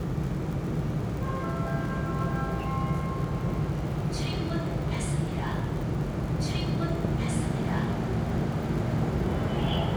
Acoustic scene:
subway